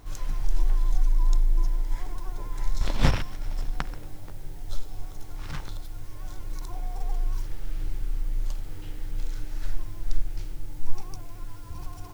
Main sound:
mosquito